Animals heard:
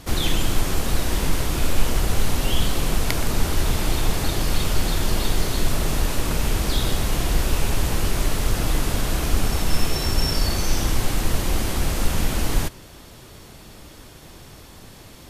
Black-throated Green Warbler, Blue-headed Vireo, Ovenbird